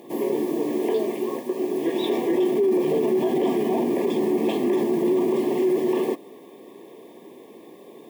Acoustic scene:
park